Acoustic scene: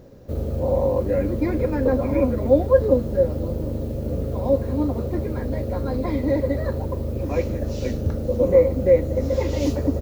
car